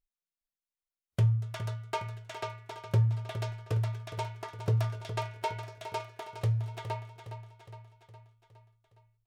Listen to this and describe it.
03.Kalamatianos variations
This is a widely spread Greek rhythm and dance. Most commonly notated as a 7/8 rhythm. The name originates from an area in Peloponisos. This recording contains some variations.
Musician: Kostas Kalantzis.